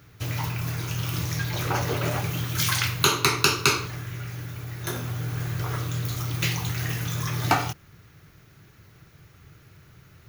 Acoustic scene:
restroom